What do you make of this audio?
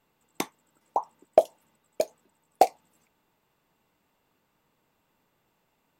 Popping noises
Various human made popping sounds.